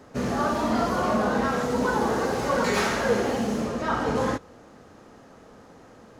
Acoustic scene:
crowded indoor